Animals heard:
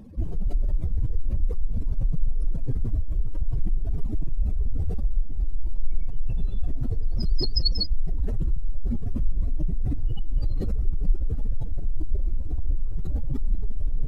Hermit Thrush, Yellow-rumped Warbler